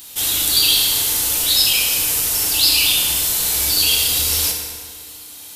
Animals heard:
Red-eyed Vireo, Winter Wren